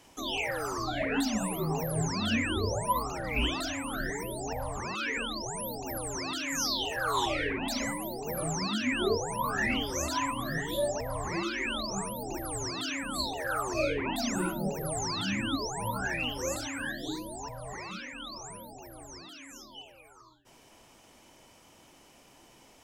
Single osc, lfo on v/oct, tons of reverb/delay provided by Chronoblobs and Clouds modules.
Initially this sounds quite nice but it gets tiring really fast!
VCV rack patch:chronoblobs_clouds